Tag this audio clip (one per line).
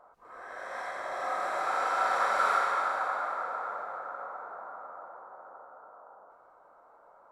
Reverse
Ambient
Space
Breath
Reverb